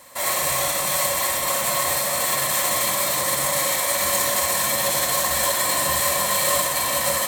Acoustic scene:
restroom